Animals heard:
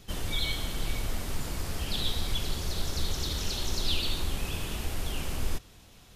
Blue-headed Vireo, Hermit Thrush, Ovenbird, Red-eyed Vireo